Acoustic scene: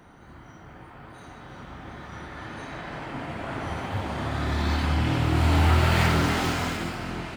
street